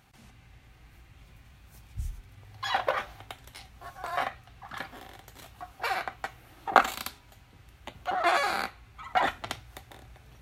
Squeaky Chair
A chair creaking with weight applied to it
wooden, chair, sitting, squeaky, creak, wood, squeak, creaky, sit, seat